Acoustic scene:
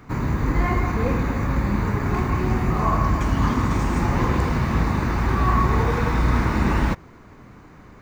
street